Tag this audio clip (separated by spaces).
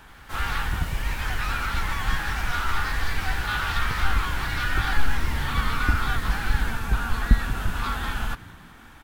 ambient birds countryside field-recording geese goose meadow nature